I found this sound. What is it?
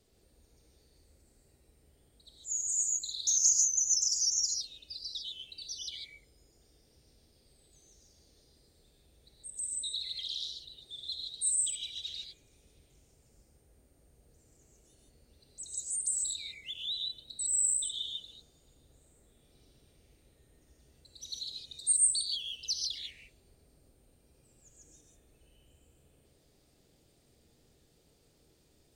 Vivanco EM35, preamp into Marantz PMD671.
rodhake, cervenka-obecna, petirrojo, erithacus-rubecula, forest, pettirosso, bird, crvendac, rodhals, rudzik, rotkehlchen, slavik-cervienka, roodborst, punarinta, pisco-de-peito-ruivo, nature, rodstrupe, rougegorge, spring, vorosbegy, field-recording, robin, birdsong